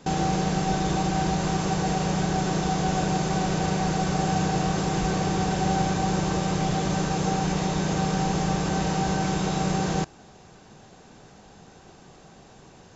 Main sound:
pump